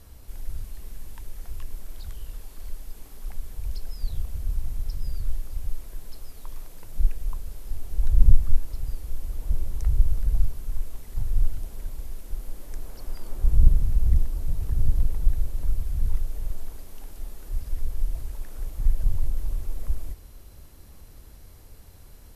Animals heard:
Rock Wren